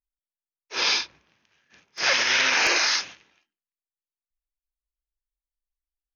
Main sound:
sniff